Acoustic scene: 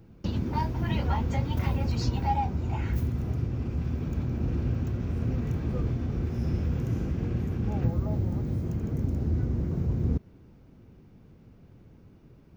subway